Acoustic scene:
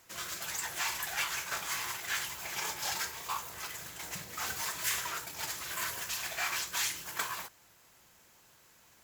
kitchen